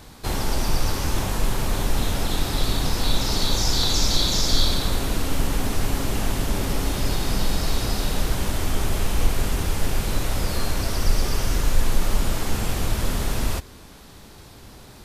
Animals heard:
Black-throated Blue Warbler, Ovenbird